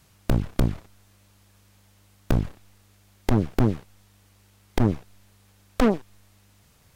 synth tom 2 setting on Yamaha PSS170, this is a high sound
80s, drum, portasound, pss170, retro, synth, tom, yamaha